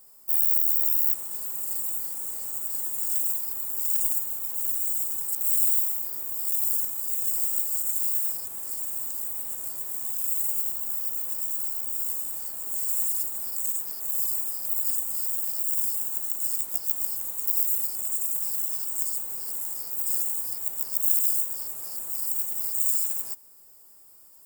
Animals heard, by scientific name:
Pseudochorthippus parallelus